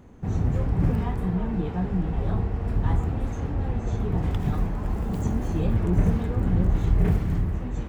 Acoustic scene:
bus